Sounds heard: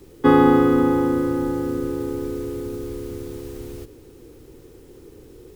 acoustic guitar, strum, guitar, plucked string instrument, musical instrument, music